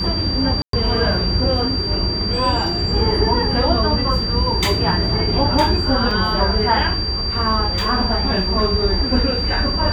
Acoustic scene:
restaurant